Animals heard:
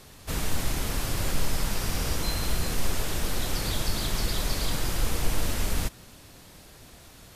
Black-throated Green Warbler, Ovenbird